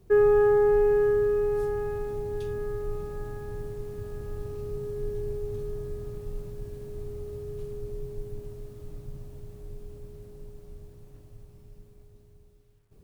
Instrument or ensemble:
grand piano